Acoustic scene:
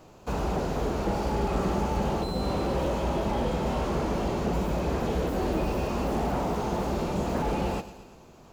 subway station